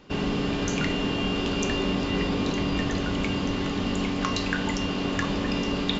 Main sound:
pump